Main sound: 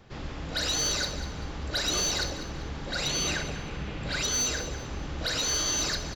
slide rail